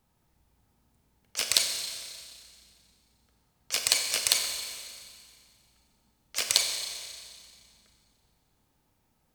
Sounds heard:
camera, mechanisms